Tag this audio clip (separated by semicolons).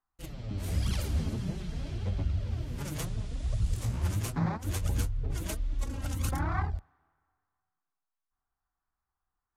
effect; experiment; film; fx; soundesing; suspense; tense; thrill; transformers